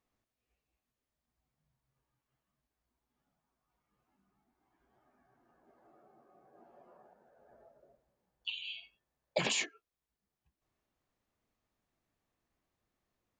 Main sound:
sneeze